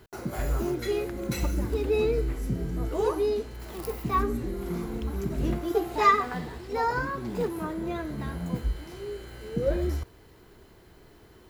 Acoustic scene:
restaurant